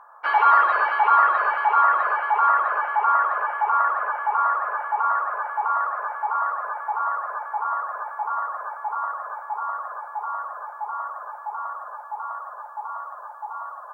Session Two
Psychedelic (EXPERT MODE)
effect, samples, sound